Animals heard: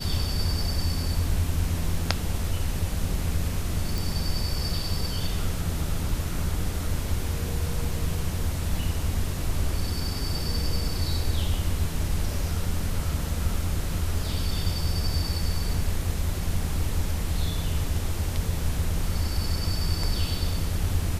American Crow, Blue-headed Vireo, Dark-eyed Junco